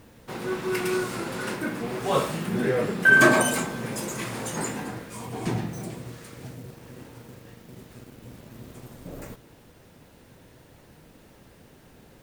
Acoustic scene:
elevator